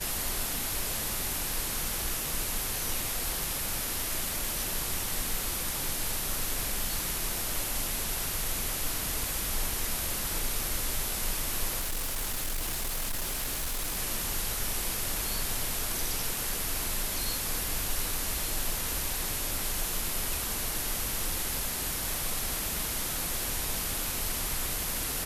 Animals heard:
Warbling White-eye